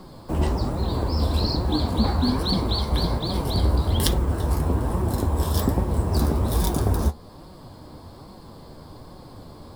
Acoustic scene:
residential area